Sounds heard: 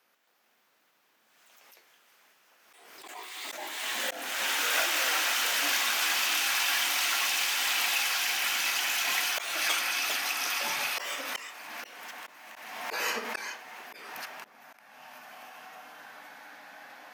toilet flushing